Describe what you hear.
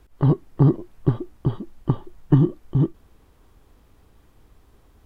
38-Imitación del mono
animation, foley, office